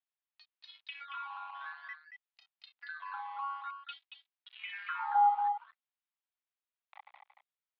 Monochord - arpeggio V4
Homemade monochord tuned to a diatonic scale
Recorded using Reaper and Rode NT1000 microphone
arpeggio, diatonic, harmonic, medieval, melodic, monochord, pythagorus, relax, relaxing, scale, solfeggio, therapeutic, therapy, wooden